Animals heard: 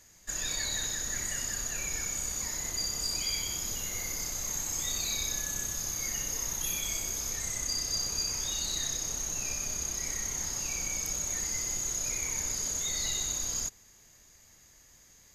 Buff-throated Woodcreeper, Cinereous Tinamou, Hauxwell's Thrush, Piratic Flycatcher, Spix's Guan